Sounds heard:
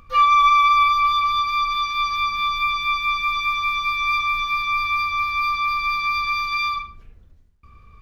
wind instrument and woodwind instrument, musical instrument, music